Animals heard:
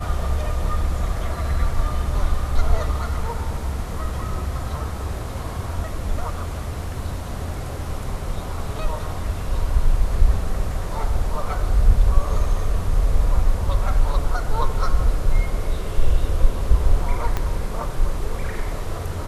Canada Goose